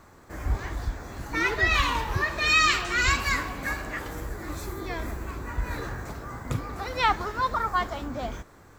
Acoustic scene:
park